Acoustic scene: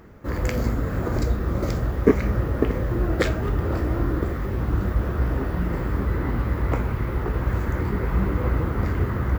residential area